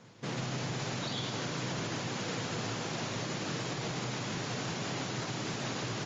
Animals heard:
Yellow-bellied Flycatcher